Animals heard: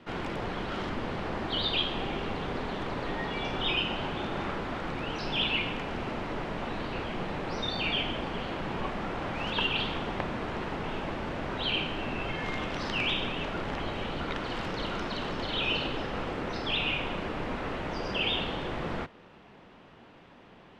Ovenbird, Red-eyed Vireo, Wood Thrush